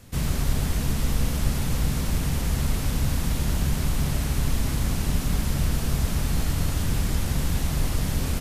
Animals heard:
Black-throated Green Warbler